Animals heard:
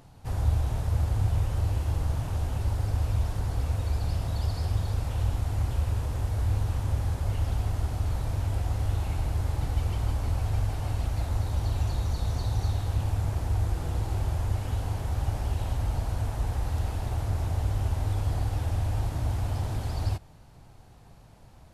Common Yellowthroat, Cooper's Hawk, Ovenbird, Red-eyed Vireo